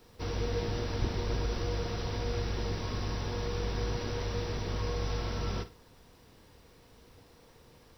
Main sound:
fan